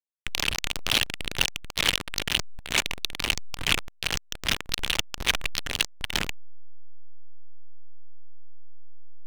I use a lot of cable covers to protect various cables in my house. They make a rather interesting bone rattling sound.